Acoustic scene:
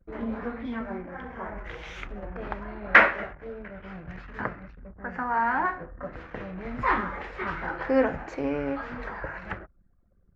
crowded indoor